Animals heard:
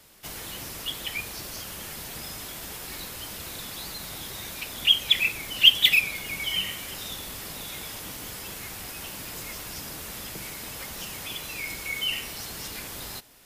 Common Bulbul